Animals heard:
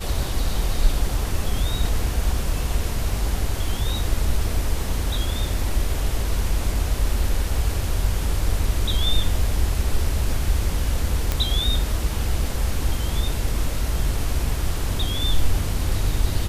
Ovenbird, Yellow-bellied Flycatcher